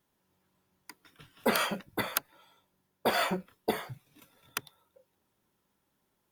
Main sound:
cough